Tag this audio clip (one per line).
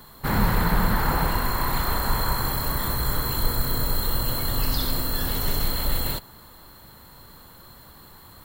roads
field-recording
cars
crickets
at822
brush
bugs
nture
bridge
motor
engine
austin